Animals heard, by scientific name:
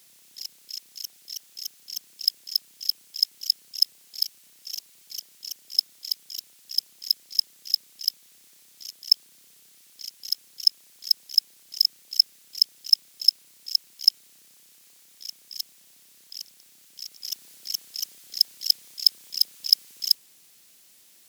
Gryllus campestris